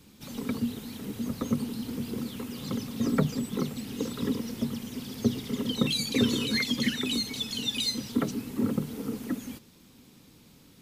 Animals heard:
White-headed Buffalo-Weaver